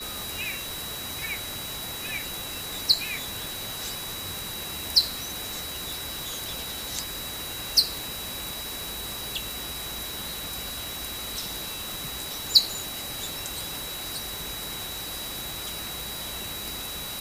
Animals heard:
Scarlet-chested Sunbird, White-bellied Go-away-bird